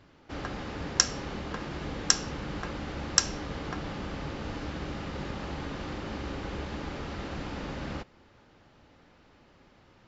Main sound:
valve